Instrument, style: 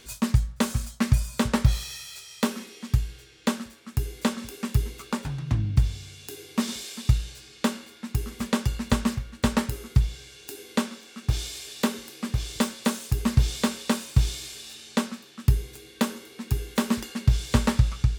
drum kit, funk